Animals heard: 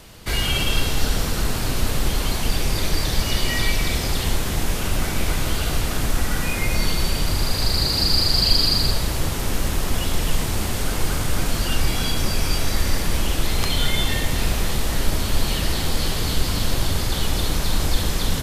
American Crow, Ovenbird, Pine Warbler, Red-eyed Vireo, Wood Thrush, Yellow-rumped Warbler